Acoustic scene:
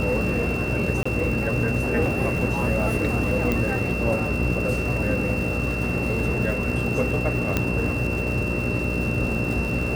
subway